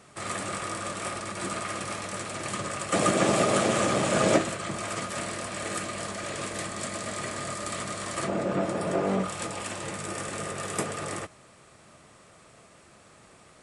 Computer - robot electronic noises
Electronic feel sounds like a half man half robot or machine at work.
machine, spaceship, android, sci-fi, space, robot, robotic, gadget, scifi, artificial, electronic, interface, computer, cyborg